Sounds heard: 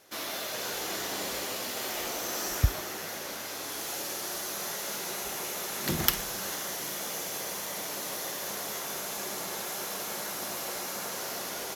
vacuum cleaner, window open close